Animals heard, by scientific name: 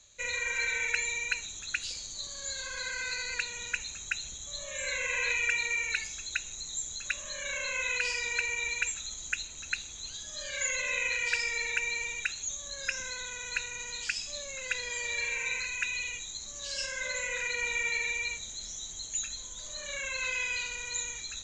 Dendropsophus minutus, Leptodactylus podicipinus, Physalaemus albonotatus